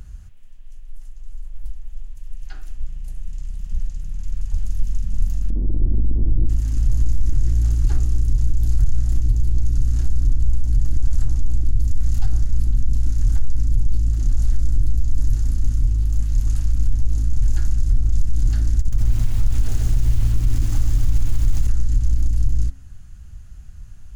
Road Bike, Wheel, Spin, LFE, Lo Speed
The sound of a road bike wheel being cranked at low speed whilst clasped off the ground
Vehicle, Transport